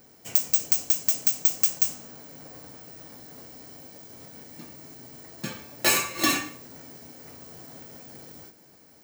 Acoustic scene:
kitchen